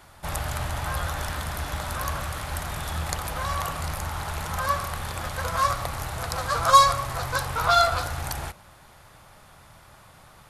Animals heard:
Blue Jay, Canada Goose